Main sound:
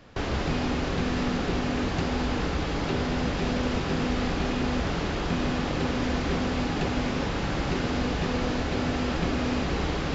slide rail